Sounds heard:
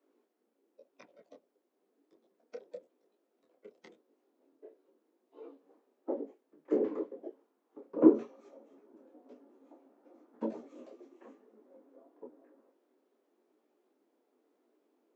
keyboard typing, window open close